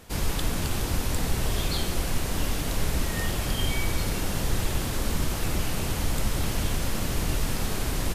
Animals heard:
Black-throated Green Warbler, Hermit Thrush, Red-eyed Vireo